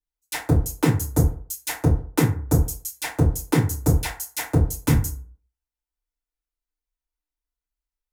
A wheaky drum loop perfect for modern zouk music. Made with FL Studio (89 BPM).